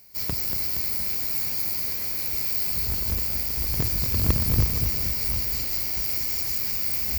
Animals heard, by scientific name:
Gampsocleis glabra